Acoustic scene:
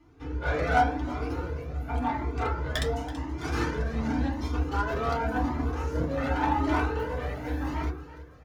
restaurant